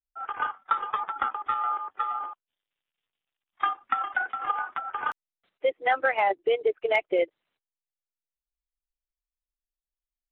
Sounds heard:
telephone, alarm